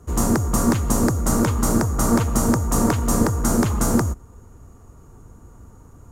HARD TECHNO BY KRIS DEMO V2
hi did this my sefe on ableton live and made the kick drum from scratch hope u like it :)
bass, bassline, beat, clap, club, dance, hard, hard-bass, hardbeat, hardcore, hard-dance, harder-bass, hard-rave, hard-techno, loop, night-club, rave, techno, tune